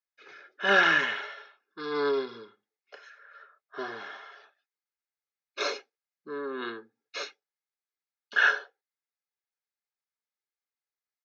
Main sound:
sigh